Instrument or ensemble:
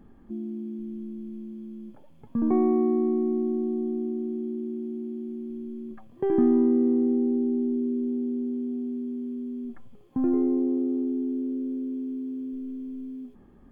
electric guitar